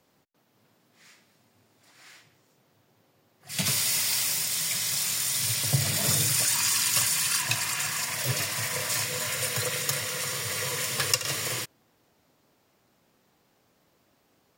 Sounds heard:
cutlery dishes, running water